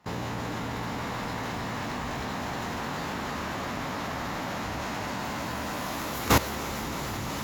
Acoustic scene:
street